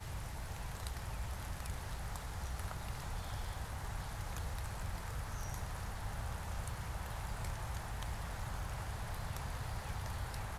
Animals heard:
unidentified bird